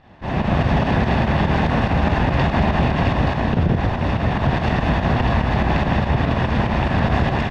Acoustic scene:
street